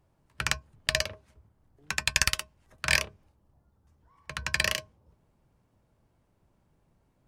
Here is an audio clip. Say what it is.
plastic gas container cap screw back on ratchet twist2
back, cap, container, gas, plastic, ratchet, screw, twist